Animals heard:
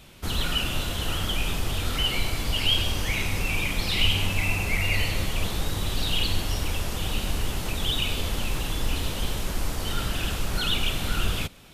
American Crow, Black-throated Blue Warbler, Eastern Wood pewee, Red-eyed Vireo, Rose-breasted Grosbeak